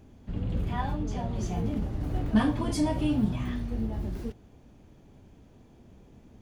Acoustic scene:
bus